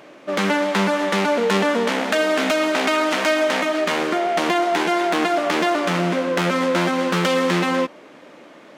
Alesis Andromeda A6 - Pure and perfect sound. This one DEEP HOUSE melody loop was created by this powerful synthesizer.
This is for Your HITS!
Cheers!
ANALOG, SYNTH, 2015, FREE, Andromeda, HIT, DEEP